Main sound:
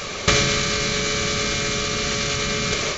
pump